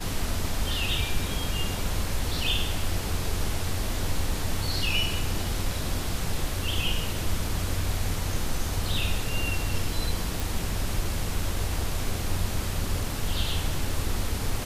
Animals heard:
Hermit Thrush, Red-eyed Vireo